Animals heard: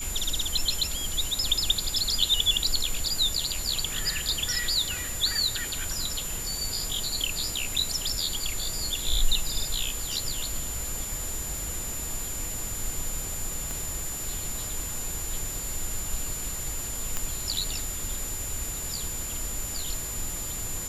Erckel's Francolin, Eurasian Skylark